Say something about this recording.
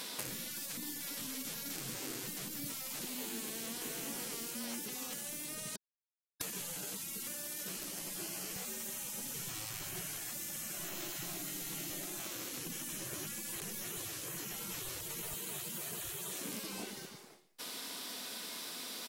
Trapped Fly
A stereo recording of a fly stuck in flypaper, at about 24s I realised that the fly was the other side of the paper and moved the mics. Zoom H2 Front on-board mics. The reason it is so abrupt at the end is that I foolishly decided to get an external mic. My wife told me that it never made another sound as soon as I left the room. Does this count as a field recording ?
buzzing, bzz, wings, zzzz